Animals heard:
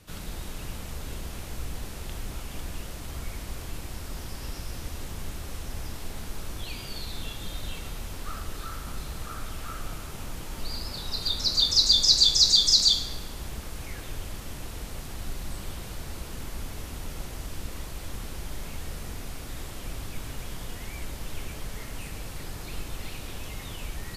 American Crow, Eastern Wood pewee, Ovenbird, Veery